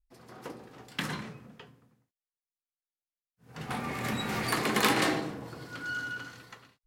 Elevator Doors 2
Old elevators doesn't just make metallic creaks or squeaks for annoyance, but to proudly reveal how long it still kept going. Annoying as it sounds (pun intended), they still work in service!
(Recorded using a Zoom H1 recorder, mixed in Cakewalk by Bandlab)
Close, Door, Elevator, Metal, Open